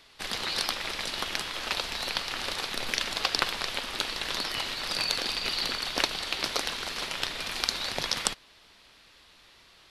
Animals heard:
Apapane